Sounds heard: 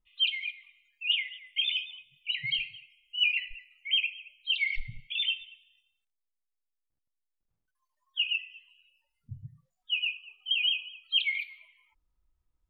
chirp and tweet, bird vocalization and bird call and bird song, bird, wild animals, animal